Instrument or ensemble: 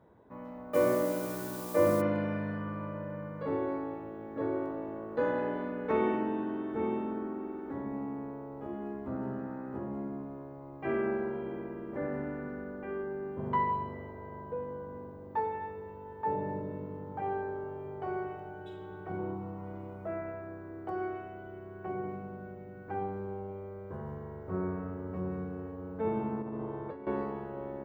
solo piano